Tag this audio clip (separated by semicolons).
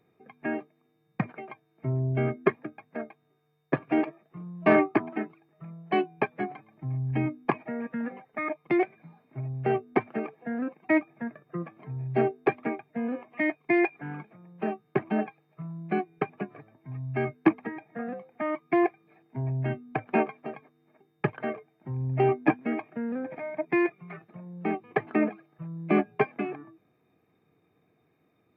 96bpm; ambient; cool; fender; funky; groovy; guitar; improvised; lofi; loop; oldtape; quantized; soul; vintage